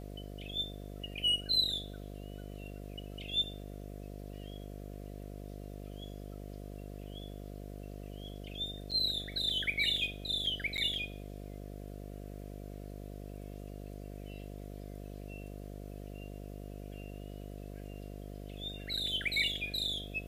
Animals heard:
White-browed Robin-Chat